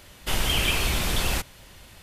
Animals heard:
American Robin, Hermit Warbler